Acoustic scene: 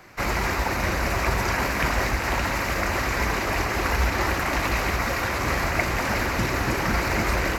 park